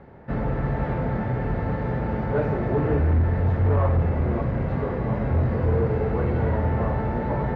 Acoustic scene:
cafe